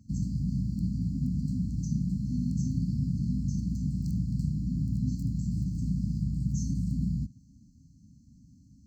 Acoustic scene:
subway